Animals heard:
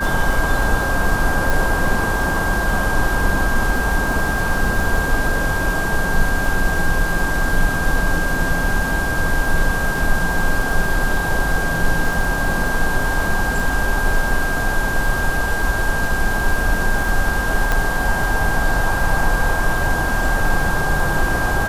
Hermit Thrush